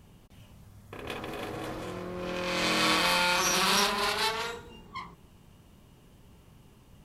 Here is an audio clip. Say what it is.
Metal Door Creaking Closing
Metal door in the kitchen of my house
creak, creaking, creaking-door, door, door-creaking, metal-door, old-metal-door